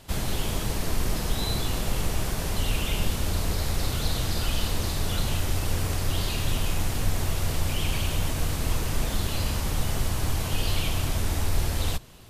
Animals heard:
Ovenbird, Red-eyed Vireo